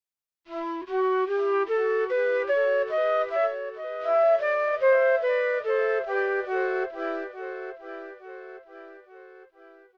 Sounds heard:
wind instrument and woodwind instrument, musical instrument, music